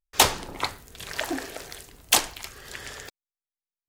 Meat Slap Guts Fall